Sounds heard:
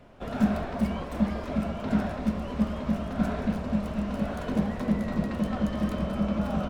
crowd, human group actions